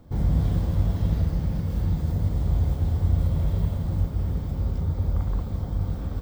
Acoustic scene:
car